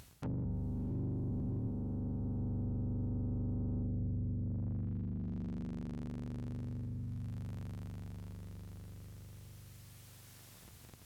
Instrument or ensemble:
contrabass